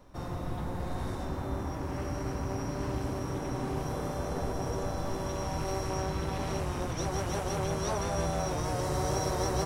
UAS Drone Pass 06
Field recording of a DJI Phantom 4 Pro flying by. Recorded with a Tascam DR-40.
drone, drone-flying-by, field-recording, flying